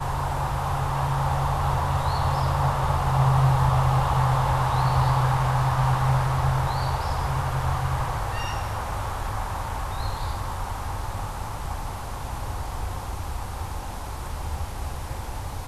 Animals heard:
Blue Jay, Eastern Phoebe